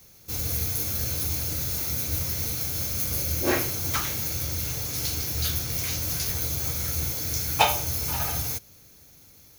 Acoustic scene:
restroom